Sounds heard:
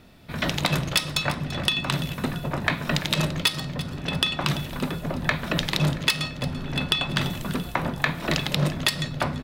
mechanisms